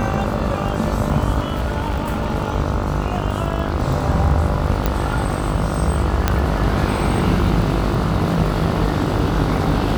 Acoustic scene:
street